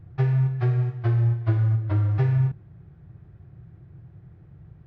Pan Pipes 105
105bpm, pan-pipes, sample